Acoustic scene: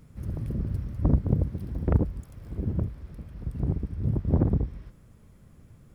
street